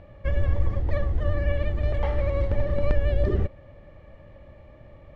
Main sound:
mosquito